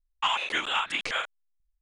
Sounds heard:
whispering, human voice